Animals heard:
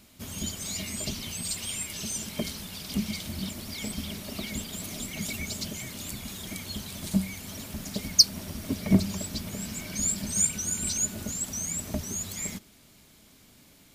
Red-cheeked Cordonbleu, White-bellied Go-away-bird